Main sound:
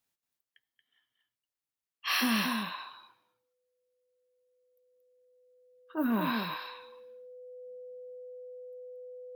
sigh